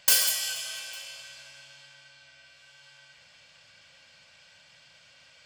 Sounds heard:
hi-hat, cymbal, percussion, musical instrument, music